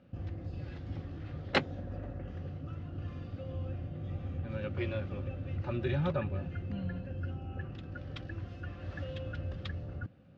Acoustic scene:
car